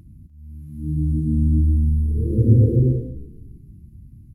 Sonified stock prices of Microsoft competing with Google. Algorithmic composition / sound design sketch. Ominous. Microsoft is the low frequency and Google the higher.